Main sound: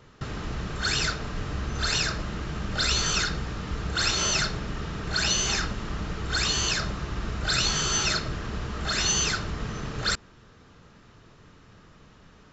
slide rail